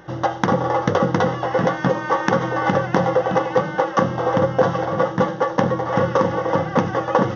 7 theyam dancer goes back to shrine
Fire dancer returns to the shrine courtyard to commune with the villagers